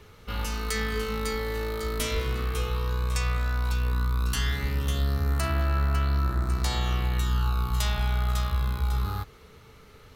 Audacity Base Loop
Here is the file mentioned in the forum. I created the base using only Audacity. I will add $25 to the Pay-Pal account of the user who comes up with the best song using this file as your base. You can only use Audacity and it's associated plug-ins. Let's keep it honest... this is just for fun folks.
To make a submission send me your sounds link in a private message.
Music, Wave, Creator, Saw, Pluck, Song, Prize, Audacity, Loop, Base, 25, Challenge, Dollar